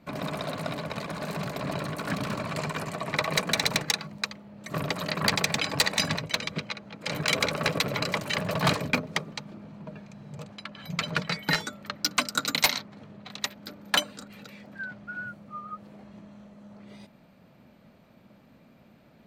An anchor chain on a boat being raised up out of deep water by an electrical motor winch.
anchor, anchor-chain, boat, boat-anchor, field-recording, water, winch